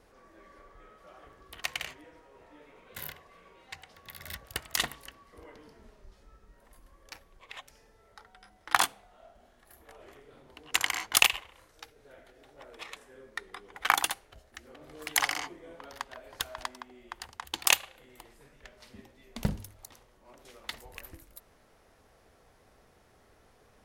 The sound of the locker of ESMUC
acces, ESMUC, locker, user